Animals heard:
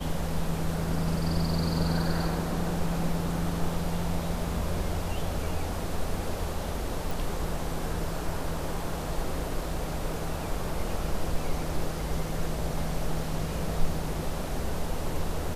Pine Warbler